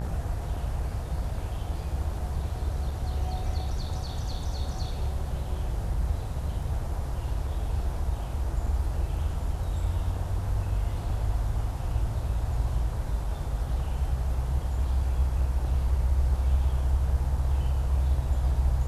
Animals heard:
Ovenbird